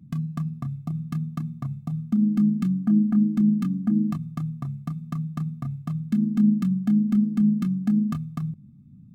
Muster Loop 2
120bpm. Created with Reason 7